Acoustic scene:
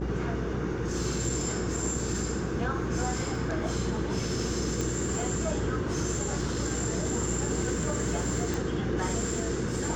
subway